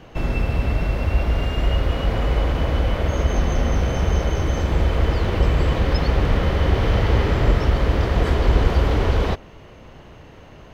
In this recording you can listen a Sparrow, Black headed Warbler and a Serin. Recorded with a Zoom H1 recorder.